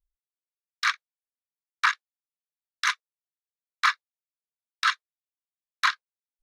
clock ticking - atmo
Some Fieldrecordings i did during my holidays in sweden
Its already edited. You only have to cut the samples on your own.
For professional Sounddesign/Foley just hit me up.
clockwork, narrow, ambience, ticking, quiet, ticks, time, tac, wall-clock, clock, field-recording, hour, little, tick-tock, tic